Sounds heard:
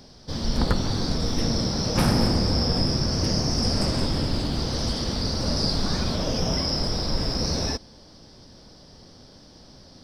wind